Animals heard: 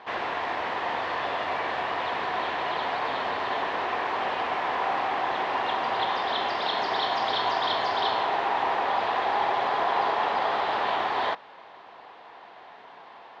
Ovenbird